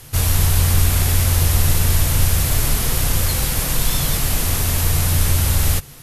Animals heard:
Hawaii Amakihi